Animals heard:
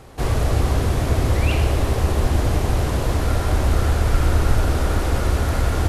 Great Crested Flycatcher